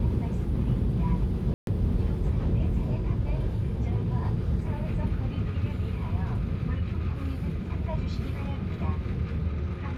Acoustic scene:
subway